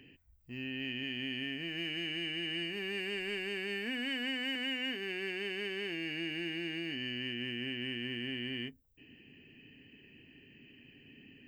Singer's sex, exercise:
male, arpeggios